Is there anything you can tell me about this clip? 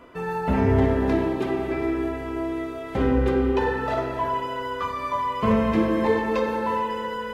Calming Background Music Orchestra
Genre: Calming, Orchestra
One of my old composition.